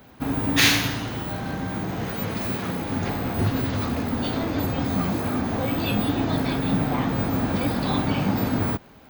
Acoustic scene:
bus